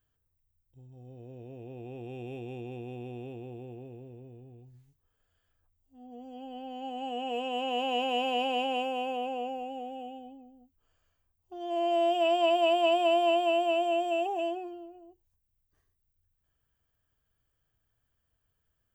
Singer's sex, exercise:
male, long tones